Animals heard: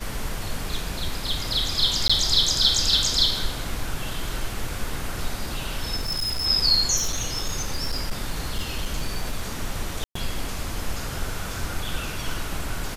American Crow, Black-throated Green Warbler, Brown Creeper, Ovenbird, Red-eyed Vireo